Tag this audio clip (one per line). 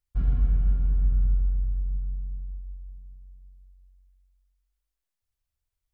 bass
dismay
eerie
emphasis
hit
horror
jump
low
oh-dear
scare
startle
stinger